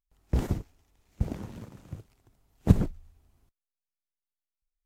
I created this sound by lightly rubbing a tissue on the microphone. I'm not entirely sure what it could be used for, perhaps as an equip sound effect in a game? Anyways.. Hopefully it comes as useful to someone!
noise, clothes, Cloth, equip, dry, inventory, tissue